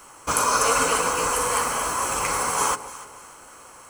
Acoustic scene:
subway station